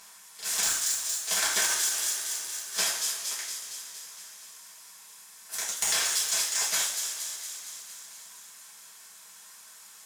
Picking up stacks of DVDs and individual DVDs